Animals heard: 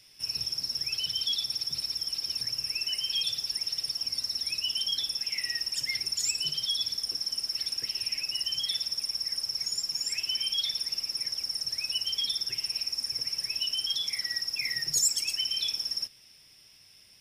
African Bare-eyed Thrush, Red-backed Scrub-Robin, Red-cheeked Cordonbleu